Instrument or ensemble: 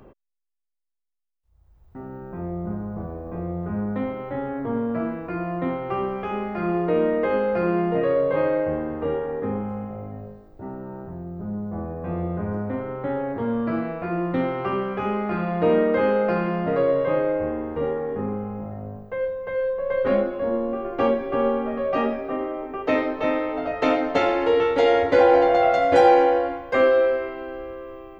solo piano